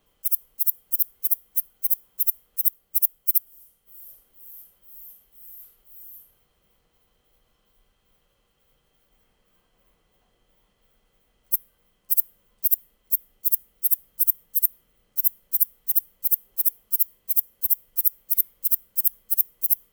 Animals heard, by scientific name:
Platycleis intermedia